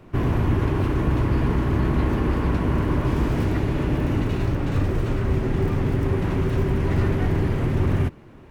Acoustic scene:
bus